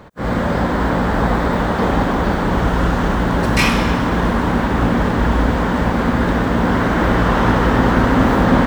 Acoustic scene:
residential area